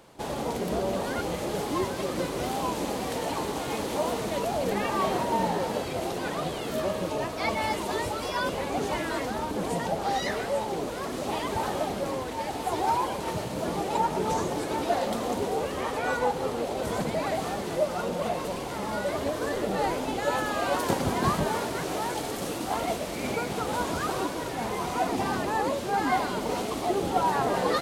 Open Air Swimming-Pool Ambience
Ambience of a Public Swimming Pool, recorded Summer 2012.